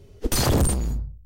anime punch
A cartoonish punch inspired by JoJo's Bizarre Adventure.
damage, anime, punch, cartoon, impact